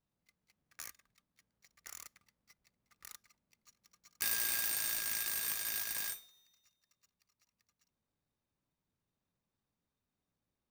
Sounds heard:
alarm, clock, mechanisms